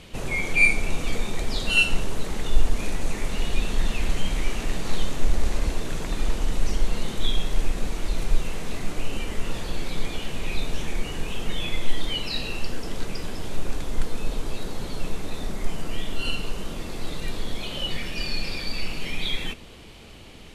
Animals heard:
Hawaii Creeper, Iiwi, Red-billed Leiothrix